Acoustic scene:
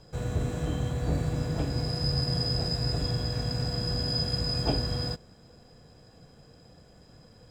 subway